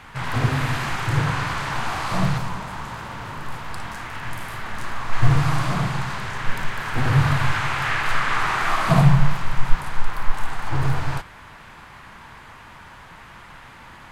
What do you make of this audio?
Below the Highway bridge
Recorded under a Highway bridge
Heavy bumping on the piles and beams.
Rain, Rushing, Autobahn, Germany, Car, Soundscape, piles